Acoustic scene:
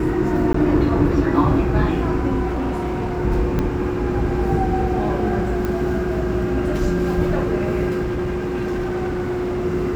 subway